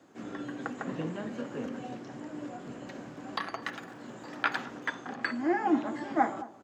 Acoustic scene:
restaurant